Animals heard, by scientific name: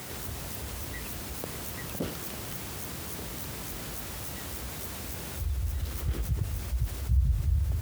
Gomphocerus sibiricus